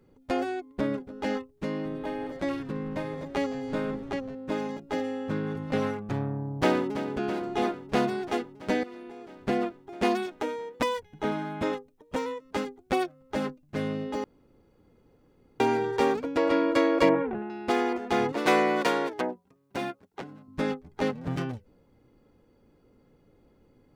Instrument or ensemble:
acoustic guitar